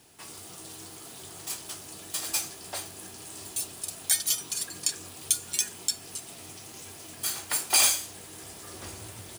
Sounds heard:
cutlery dishes, running water